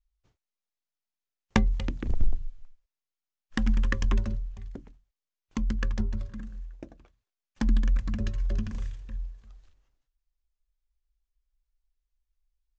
Studio recording of an apple being dropped on concrete and rolling a bit.
GEAR:
Oktava MK-012
Orion Antelope
FORMAT: